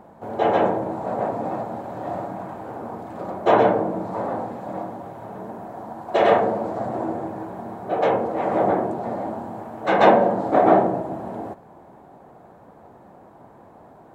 Contact mic recording of the Golden Gate Bridge in San Francisco, CA, USA from the west surface of the east leg of the north tower (Take 02). Recorded October 18, 2009 using a Sony PCM-D50 recorder with Schertler DYN-E-SET wired mic.